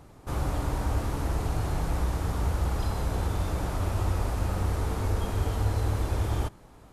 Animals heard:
Hairy Woodpecker